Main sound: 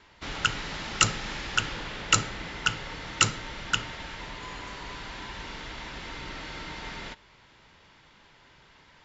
valve